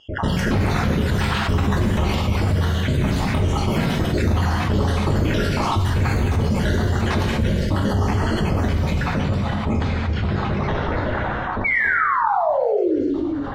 Sound of some kind of digital sonic fiery destruction. Imagin the end of the world through a nuclear explosion. Made using extreme settings on some filters. For the EarthWaterFireWind contest.
armageddon, destruction, digital, fire, nuclear